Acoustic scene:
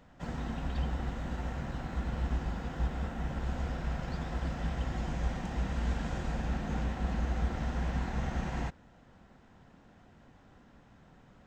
residential area